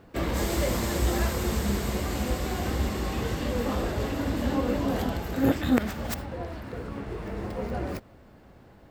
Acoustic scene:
subway station